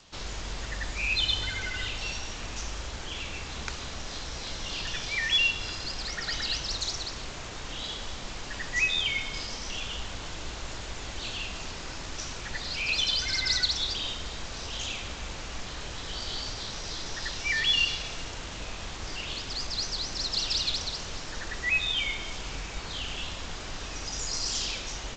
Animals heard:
Black-and-white Warbler, Chestnut-sided Warbler, Ovenbird, Red-eyed Vireo, Wood Thrush